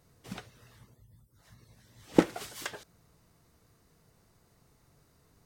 Chair-Dining Chair-Wooden-Person-Sit-02
This is the sound of someone sitting down or getting up from an old squeaky dinning room chair.
Woman, Struggle, Chair, Female, Man, Person, Adjust, Wooden, Sit, Get-Comfortable, Male, Move, Move-Around